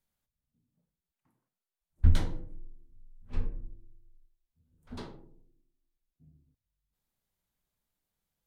Heavy Bunker's Door
Several different openings, closings, bangs etc. Different recording positions in the file!
Mic: 2x Neumann KM184
Preamp: Millennia HV-3D
metal, open